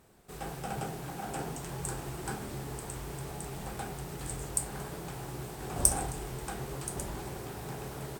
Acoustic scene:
elevator